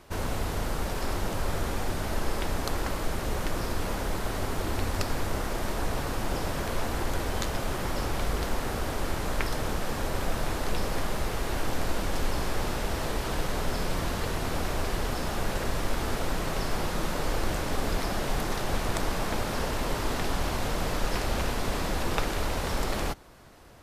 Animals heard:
Unknown